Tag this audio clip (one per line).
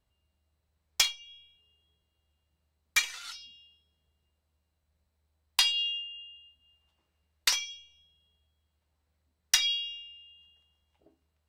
sheathing
sword
raspando
sound
unsheathing
machete
iron
metal
sliding